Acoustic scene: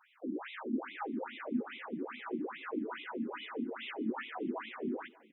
park